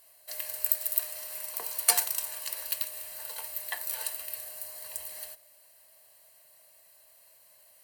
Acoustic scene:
kitchen